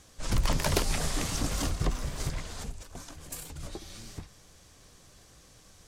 I needed the sound of two people falling into a large pile of empty cardboard boxes. This is a composite of several sounds of cardboard boxes being mangled, spindled and mashed. It was recorded with an SM58 to a PC computer with a Creative Labs Audigy sound card.